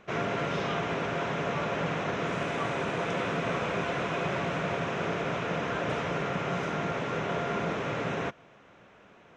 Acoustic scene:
subway